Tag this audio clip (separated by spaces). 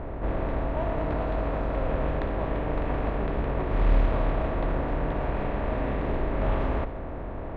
museum steps footsteps ambience british-museum voices field-recording atmosphere